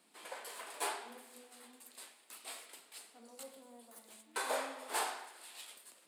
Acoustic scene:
kitchen